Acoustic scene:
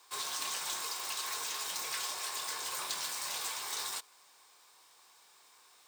restroom